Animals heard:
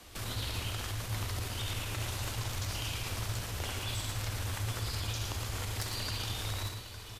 Eastern Wood pewee, Red-eyed Vireo